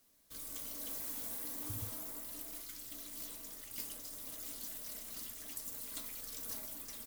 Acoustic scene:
kitchen